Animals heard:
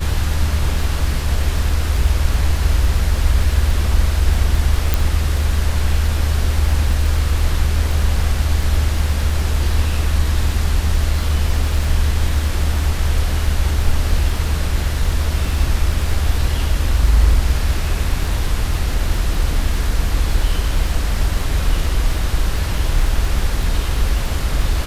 Red-eyed Vireo